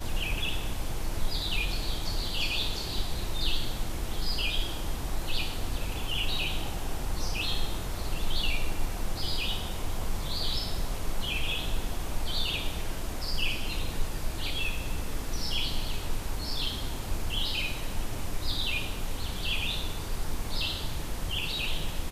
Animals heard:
Ovenbird, Red-eyed Vireo